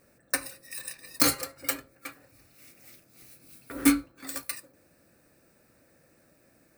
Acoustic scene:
kitchen